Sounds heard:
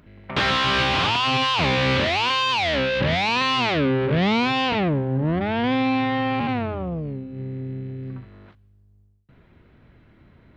electric guitar, guitar, plucked string instrument, musical instrument, music